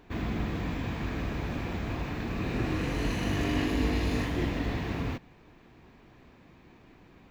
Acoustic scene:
street